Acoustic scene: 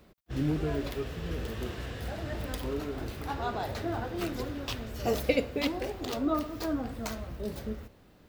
residential area